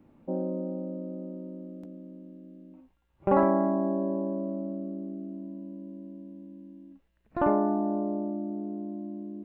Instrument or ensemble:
electric guitar